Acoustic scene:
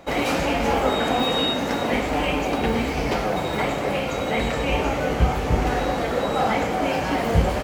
subway station